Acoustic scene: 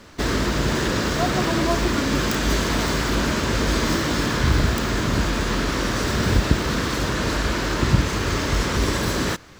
street